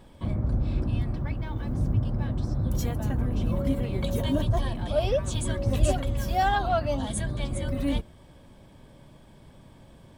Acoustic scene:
car